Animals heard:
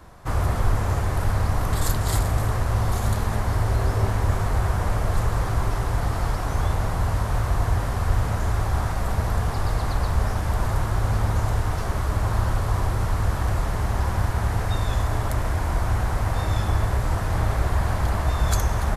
American Goldfinch, Blue Jay